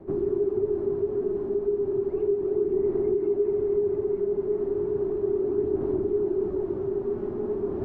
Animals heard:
unidentified bird